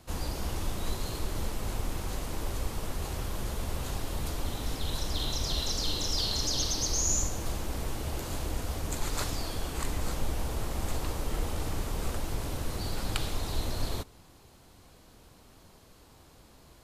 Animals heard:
Black-throated Blue Warbler, Eastern Wood pewee, Ovenbird